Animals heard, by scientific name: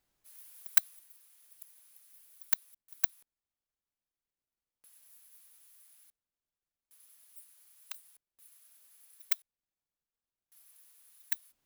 Poecilimon hamatus